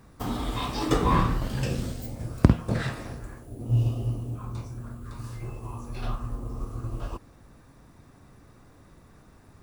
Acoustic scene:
elevator